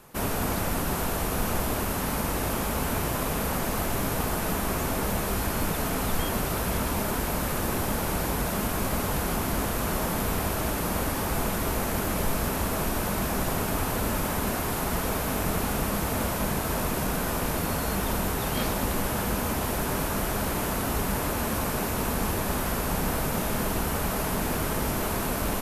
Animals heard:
White-crowned Sparrow